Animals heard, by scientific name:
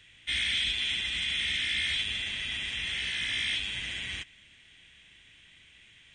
Psaltoda mossi